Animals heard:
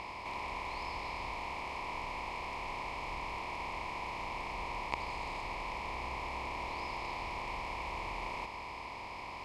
Eastern Phoebe